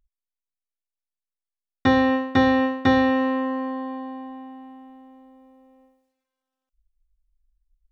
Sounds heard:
piano, keyboard (musical), musical instrument, music